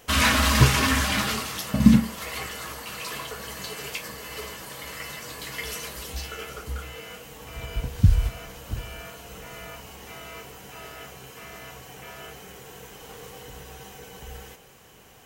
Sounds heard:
toilet flushing